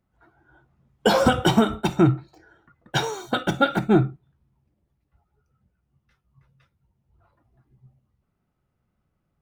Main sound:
cough